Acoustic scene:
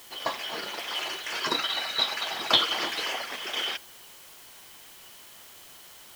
kitchen